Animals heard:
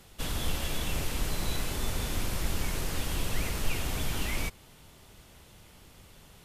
Black-capped Chickadee, Rose-breasted Grosbeak, Veery